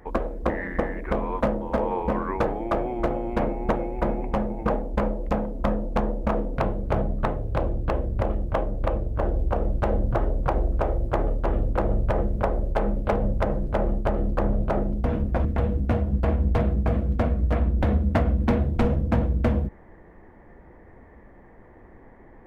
I have combined an earlier posting with a fresh recorded from today. It's a short clip to honor the natives in USA. Some people seemed to like the song 'Gaia', in which I try to transmit positive 'vibs' to some listeners. Way of comforting. The performance is not professional, and shall not be.
America, indians, natives, North, USA